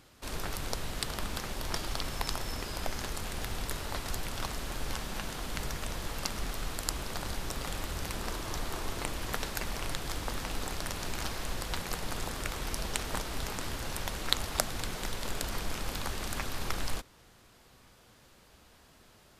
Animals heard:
Black-throated Green Warbler